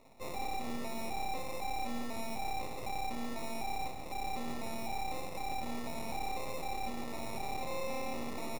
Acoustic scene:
cafe